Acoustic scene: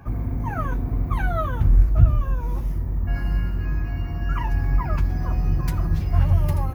car